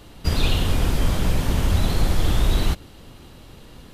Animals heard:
Black-throated Green Warbler, Eastern Wood pewee, Red-eyed Vireo